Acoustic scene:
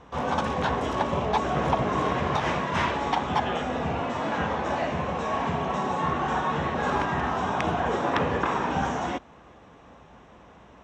cafe